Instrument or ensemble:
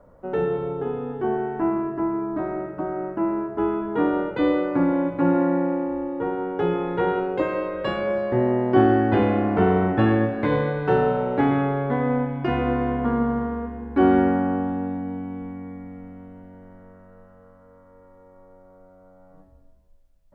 solo piano